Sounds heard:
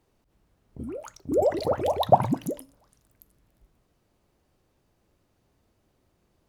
liquid